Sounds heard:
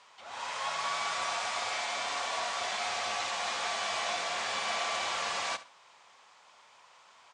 domestic sounds and home sounds